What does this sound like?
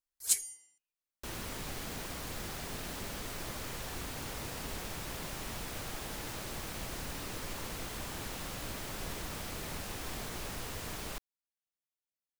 Unsheathe Blade
sound made from unsheathing a pizza cutter!
sharpen, blade, shhing, unsheathe, spike